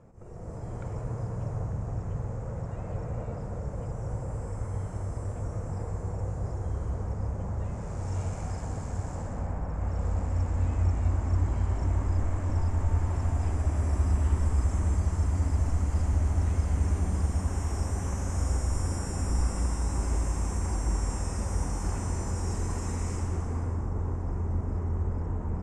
Used H4n for recording
Ambience High Park Toronto Early Evening August 19, 2021
Cricket and Insect Buzzing
Background Traffic
Helicopter Above starts around 1:21
Park, Background, High, Crickets, Buzzing, Field, Helicopter, Traffic, Insect, Recording, Ambience, above